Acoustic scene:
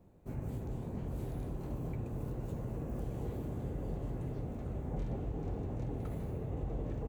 subway